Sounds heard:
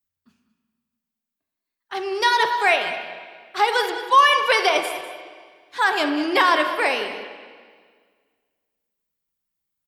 yell, shout, human voice